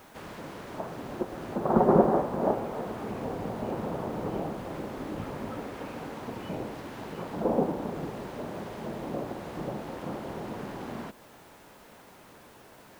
distant rumbling
distant thunder rumble in colorado